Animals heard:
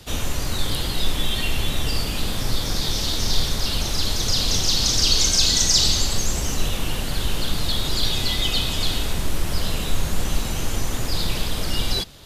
Black-and-white Warbler, Ovenbird, Red-eyed Vireo, Veery